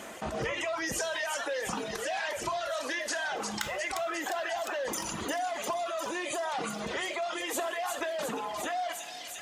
niech plona znicze dwaaaa
action samba scanding anticop slogans on an anticop demo held after an african man was murdered in warsaw in 2010